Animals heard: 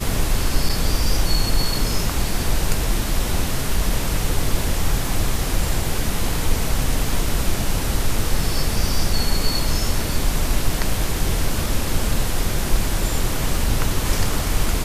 Black-throated Green Warbler